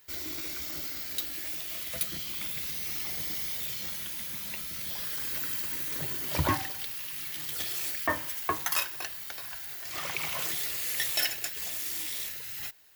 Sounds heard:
cutlery dishes, running water